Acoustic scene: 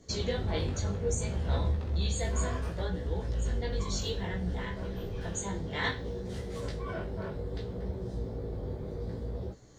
bus